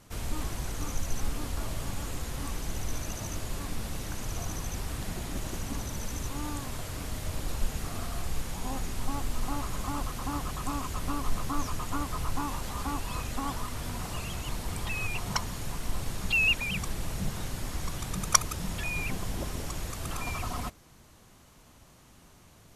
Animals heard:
Egyptian Goose